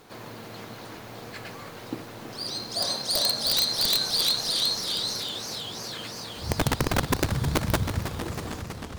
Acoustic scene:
park